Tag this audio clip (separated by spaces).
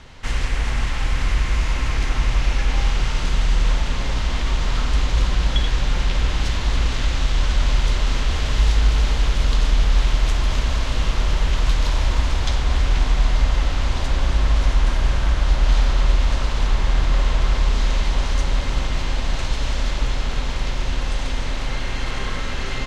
atmosphere processed recording competition earth